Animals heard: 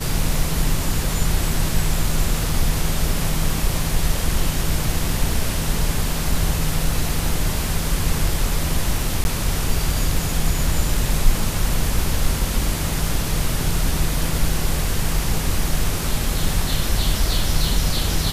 Black-throated Green Warbler, Golden-crowned Kinglet, Ovenbird